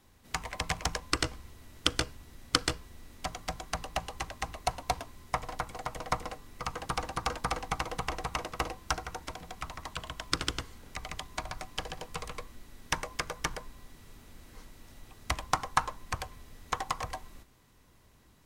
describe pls
Typing sounds from an ALPS made SM-FKB401 "ALPSaver" which uses SKCCBJ switches.